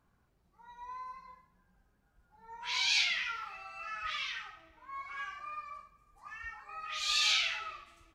Gatos no cio
Dois gatos no telhado do vizinho gemendo alto às 5h.